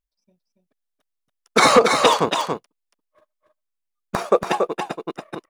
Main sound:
cough